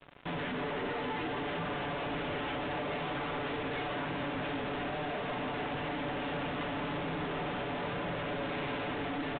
The sound of people walking by me as I am standing just off the gallery situated in the Brussels city center. Tried to avoid the heavy reverb of the space. Some of it is still caught. Recorded with a Nagra ARES-M and the Nagra NM-MICS-II stereo mic.
phonography, people, city, citynoise, streetnoise, outdoor, field-recording